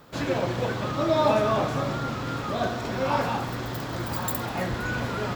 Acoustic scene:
street